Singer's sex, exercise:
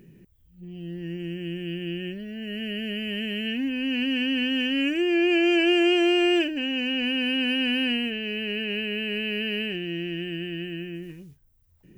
male, arpeggios